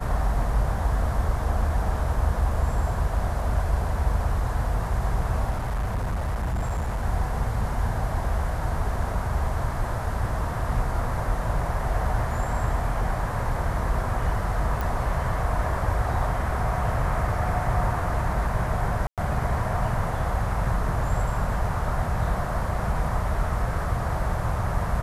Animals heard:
Cedar Waxwing